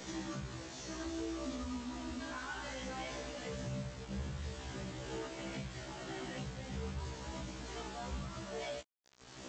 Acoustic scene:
cafe